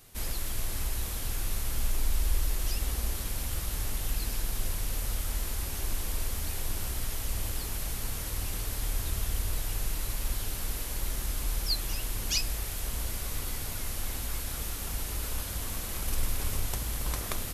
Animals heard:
Hawaii Amakihi